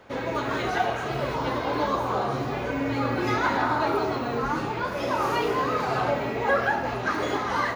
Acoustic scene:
crowded indoor